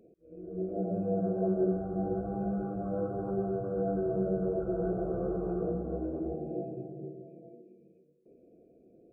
Creature in da cave v2
Another version of my Creature in da cave sound, this time with a little more 'cave' to it.
creepy, creature, roar, tense, echo, cave